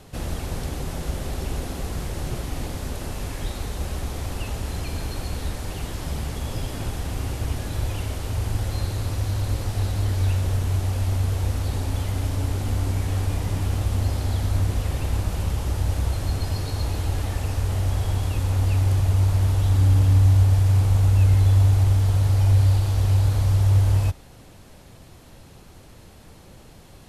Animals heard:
Song Sparrow